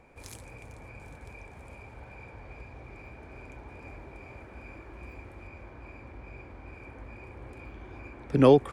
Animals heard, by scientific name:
Oecanthus fultoni